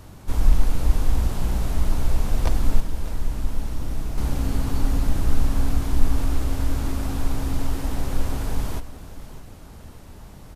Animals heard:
Black-throated Green Warbler